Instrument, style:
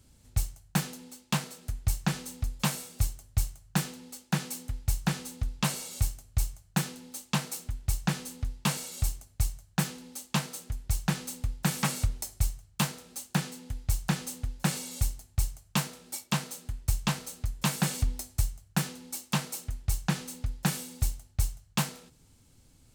drum kit, funk